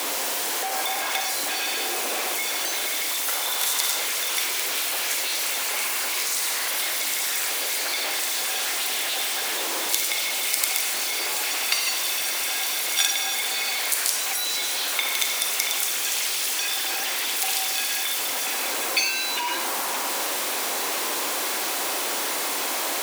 cutting croissant ST
crunchy sound of a knife cutting a croissant on a china plate
croissant, crunchy, h4n, zoom